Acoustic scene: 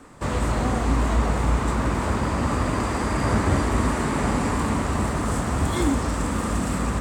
street